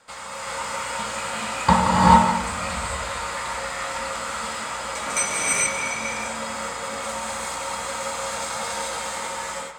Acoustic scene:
restroom